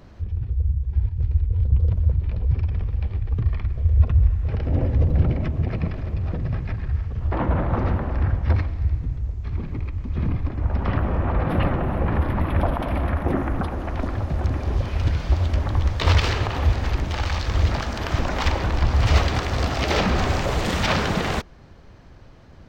Foley recording of a collapsing tower. This sound is a mix of: [plaster panels, falling gravel and bricks] for debris, [large sheets of aluminium / plastic], for heavy wind and sub bass. This sound has been used during a 97 meters high video projection on the surface of the Asinelli tower, in Bologna (Italy), October 10th 2009. The source sounds have been recorded in a large warehouse using AKG C-480 B + AKG CK 69-ULS capsules, Audio Technica AE3000 and AKG C-1000 microphones. Digital delay and reverberation was added. Recordings were made by Fabrizio Cabitza with the help of Salvatore Nobile. Mix and sound design by Pier Luigi Rocca. Hardware equipment: MacBook Pro and an RME Fireface 400 card. Software: Ableton Live.